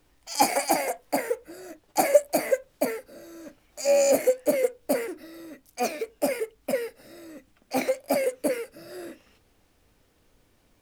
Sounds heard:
cough, respiratory sounds